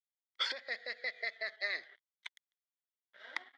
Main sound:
laughter